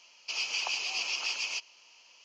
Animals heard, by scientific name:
Cicada orni